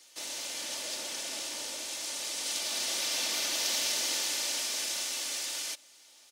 field recording of a desert beach in Britanny, France, big waves.
waves, vagues, sea-shore, britanny, plage, sea, beach, atlantic, mer